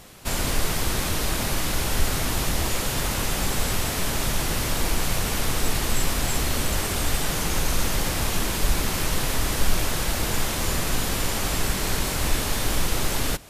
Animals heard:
Golden-crowned Kinglet